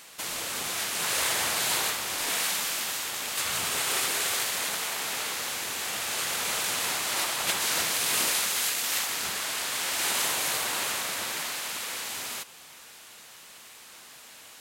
Waves crashing against a seawall at the Jupiter Reef club in Jupiter Florida after a storm. Recorded with XY mics on a ZOOM H6
Zoom-H6, beach, beach-surf, beach-waves, crashing-surf, crashing-waves, seawall, splashing-waves, storm, surf, waves